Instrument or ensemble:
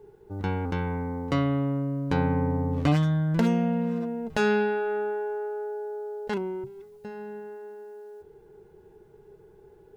acoustic guitar